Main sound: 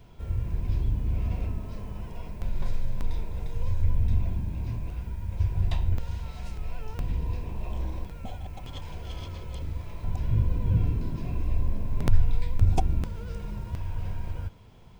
mosquito